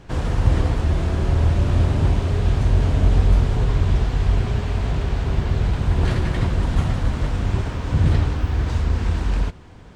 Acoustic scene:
bus